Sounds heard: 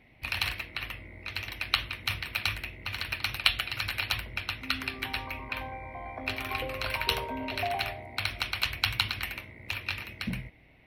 keyboard typing, phone ringing